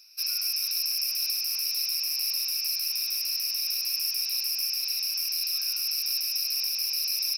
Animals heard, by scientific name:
Myopsalta mackinlayi